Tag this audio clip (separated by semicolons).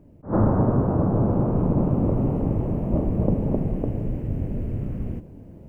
army; caliber; explosion; fire; shot